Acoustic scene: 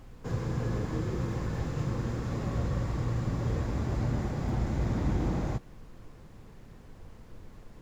subway